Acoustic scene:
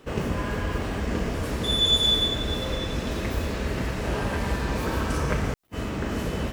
subway station